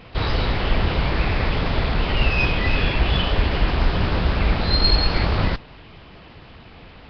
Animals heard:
Black-headed Grosbeak, Hermit Thrush